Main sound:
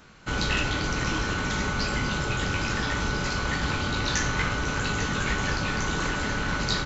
pump